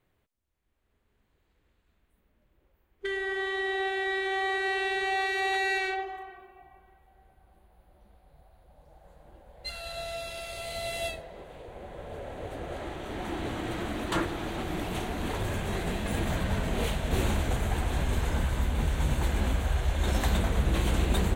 Freight train passing by Khotkovo station, 10 Oct. 2021